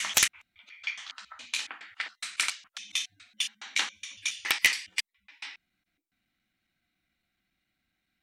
hugues virlogeux01
recorded with a headet
typologie de pierre schaeffer: V'
timbre: rêche
dynamique: attaque agressive, fin plus douce et plus longue
profile de masse normalisation
shaking, knifes